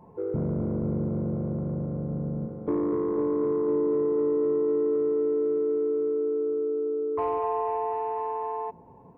Harmonic Horror - Envy
creepy, dark, demon, doom, drama, dramatic, evil, fear, fearful, haunted, hell, intense, nightmare, paranormal, phantom, scary, spectre, spooky, strings, terrifying, thrill, thriller